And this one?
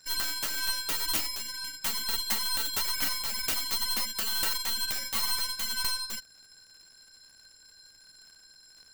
The ringing of a bell.